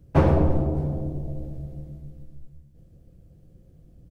Single hit on a small barrel using a drum stick. Recorded with zoom H4.
barrel, metal, percussive, single-hit